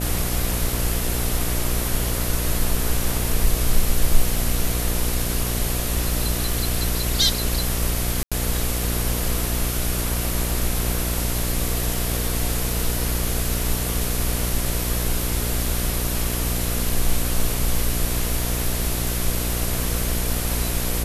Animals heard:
Hawaii Amakihi